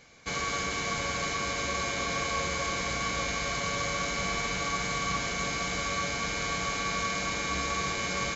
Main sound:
pump